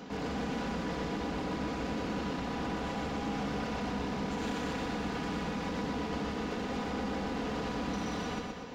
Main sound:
fan